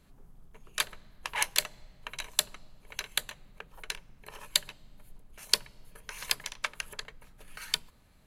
tafelvoetbal cijfers
football-game, home, house-recording, indoor, room